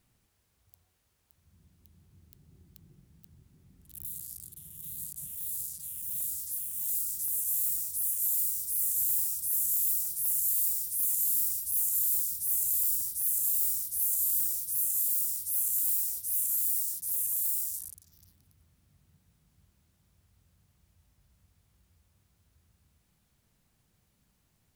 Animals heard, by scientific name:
Stenobothrus lineatus